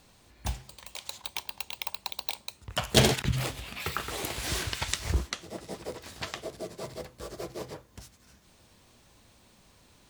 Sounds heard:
keyboard typing